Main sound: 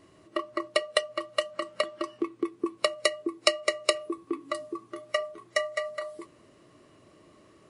drip